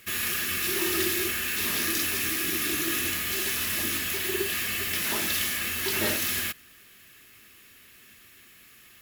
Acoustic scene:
restroom